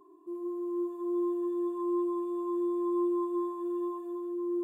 This is a processed (autotune, stereo phasing effects, reverb, and loop) recording of me (a male) singing an F note.
🎵OOOOOOOOO🎵